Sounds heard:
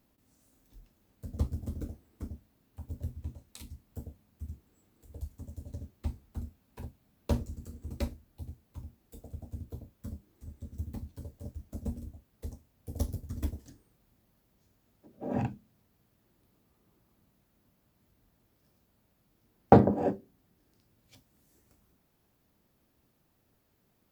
cutlery dishes, keyboard typing